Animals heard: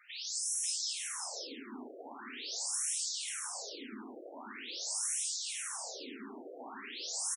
Dark-eyed Junco, Yellow-rumped Warbler